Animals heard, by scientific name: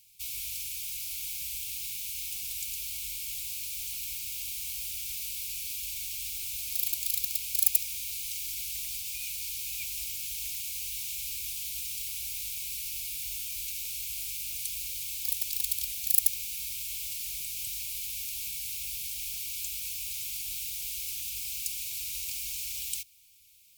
Barbitistes yersini